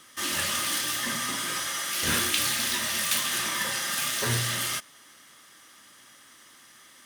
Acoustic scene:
restroom